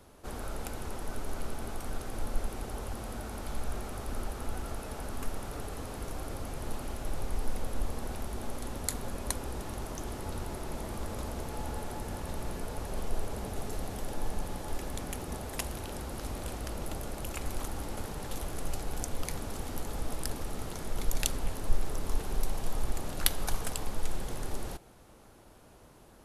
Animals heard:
Canada Goose